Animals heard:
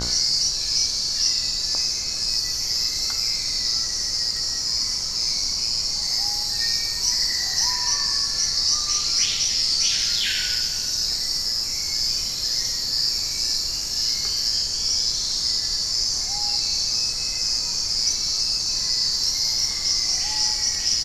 Black-faced Antthrush, Cinereous Mourner, Dusky-throated Antshrike, Fasciated Antshrike, Hauxwell's Thrush, Screaming Piha